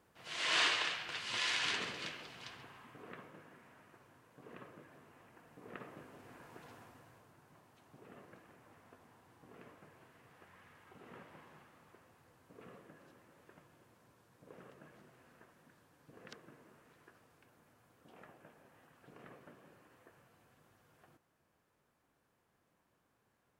Fireworks exploding in a suburb on Bonfire Night 2014 (5th November).